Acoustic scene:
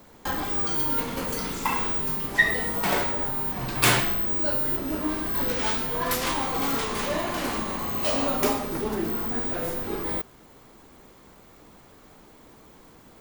cafe